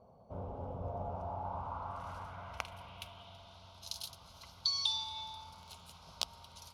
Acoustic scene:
car